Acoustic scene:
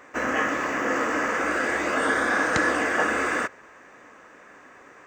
subway